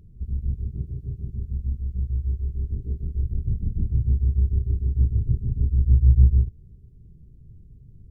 Alien Drone - Deep oscillating bass
Alien Drone ship, oscillating bass frequencies, deep.
alien, bass, creepy, deep, drone, frightening, horror, low, oscillating, rumble, sinister, spooky, suspense, terrifying, terror, thrill